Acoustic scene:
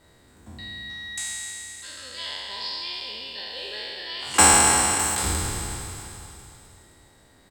kitchen